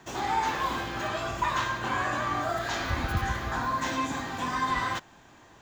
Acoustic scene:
cafe